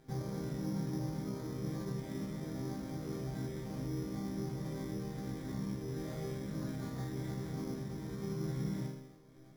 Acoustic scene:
subway